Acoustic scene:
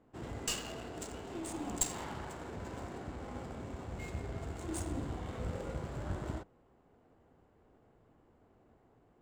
subway station